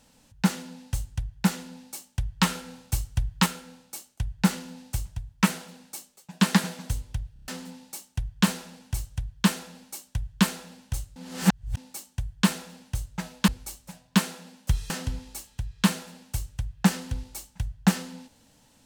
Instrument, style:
drum kit, rock